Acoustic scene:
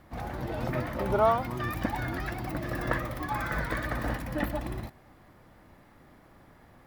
park